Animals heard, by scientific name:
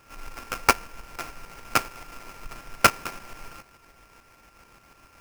Pithecopus azureus